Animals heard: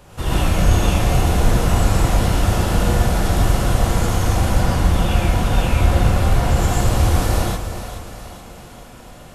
Black-capped Chickadee, Tufted Titmouse